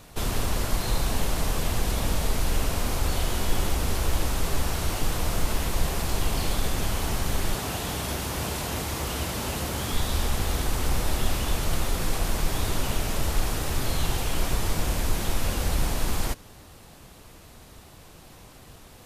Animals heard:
Red-eyed Vireo